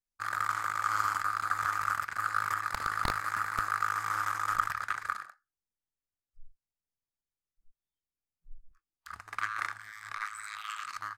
Vibrating a spray can's lid: Vibrated with an electric razor, rattling noises.
can, Lid, rattle, razor